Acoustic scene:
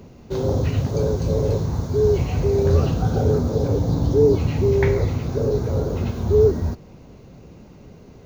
park